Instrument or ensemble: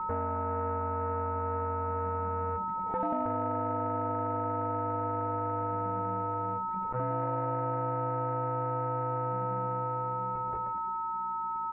electric guitar